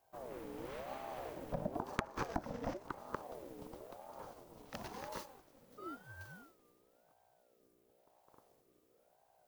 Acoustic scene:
elevator